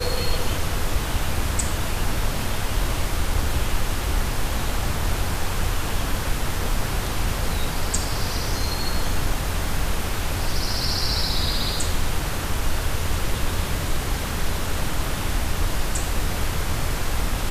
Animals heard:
Black-throated Green Warbler, Eastern Chipmunk, Pileated Woodpecker, Pine Warbler